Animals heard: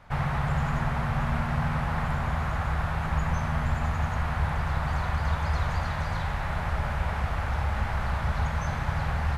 Black-capped Chickadee, Ovenbird